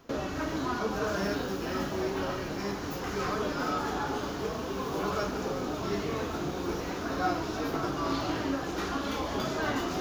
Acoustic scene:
restaurant